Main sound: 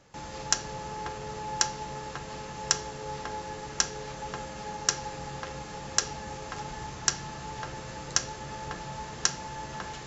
valve